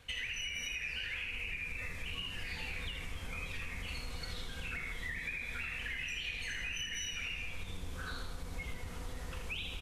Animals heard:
Iiwi, Red-billed Leiothrix